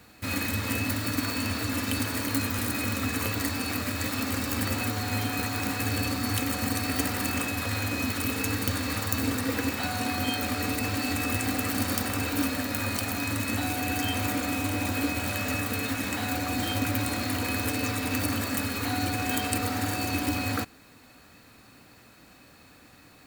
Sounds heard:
bell ringing, running water, vacuum cleaner